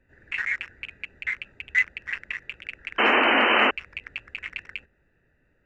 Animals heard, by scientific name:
Boana bischoffi, Sphaenorhynchus surdus